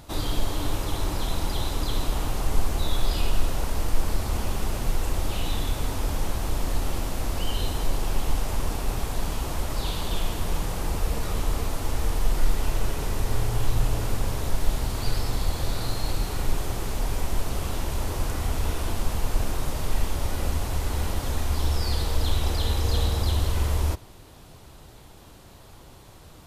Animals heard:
Blue-headed Vireo, Eastern Wood pewee, Ovenbird, Pine Warbler